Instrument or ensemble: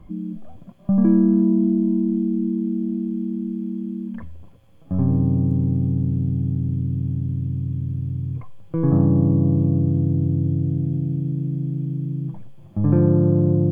electric guitar